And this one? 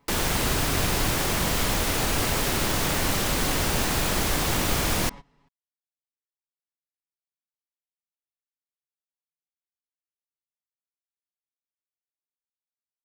ac blowing
ac machine blowing wind